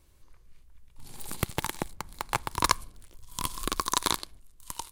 Corn crunch
Miked at 3-4" distance.
Corn bitten off husk and chewed.
snap, foley, food